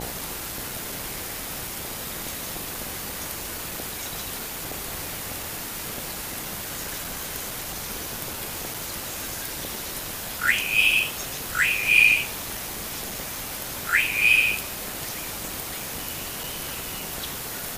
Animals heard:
Slate-colored Boubou